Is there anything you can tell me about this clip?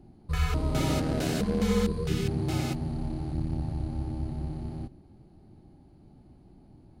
PPG 013 Non Harmonic Rhythm G#1
This sample is part of the "PPG
MULTISAMPLE 013 Non Harmonic Rhythm" sample pack. The sound is a
complex evolving loop in which the main sound element is a dissonant
chord that has its amplitude modulated by an LFO
with rectangular shape. The result is a sort of rhythmic sound or
melody. In the sample pack there are 16 samples evenly spread across 5
octaves (C1 till C6). The note in the sample name (C, E or G#) does not
indicate the pitch of the sound but the key on my keyboard. The sound
was created on the PPG VSTi. After that normalising and fades where applied within Cubase SX.
experimental, multisample, ppg, rhythmic